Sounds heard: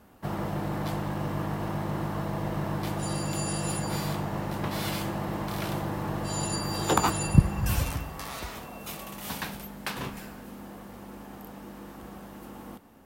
bell ringing, footsteps, microwave